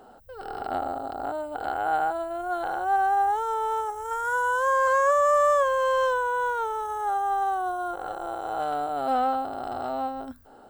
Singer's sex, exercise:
female, scales